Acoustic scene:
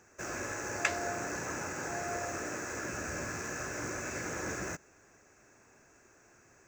subway